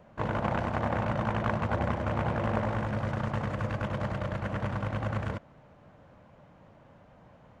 Recorded using a Sony PCM-D50 at Santa Pod raceway in the UK.